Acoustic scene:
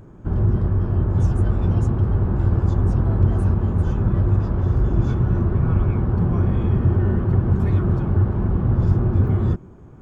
car